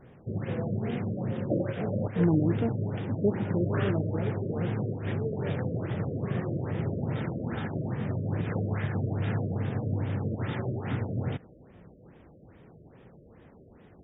20091217.14.metal.scratching
soft scratching (finger nails and keys) on a big metal sculpture. Recorded in Seville (Plaza Nueva) during the filming of the documentary 'El caracol y el laberinto' (The Snail and the labyrinth), directed by Wilson Osorio for Minimal Films. Shure WL183 capsules, Fel preamp, Olympus LS10 recorder.
ambiance, city, field-recording, metal, seville